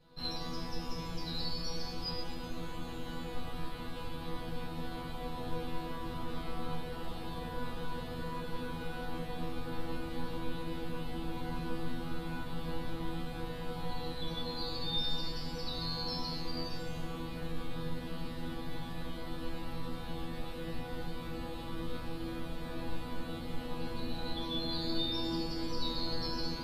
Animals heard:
Winter Wren